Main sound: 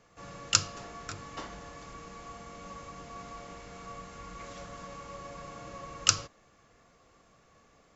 valve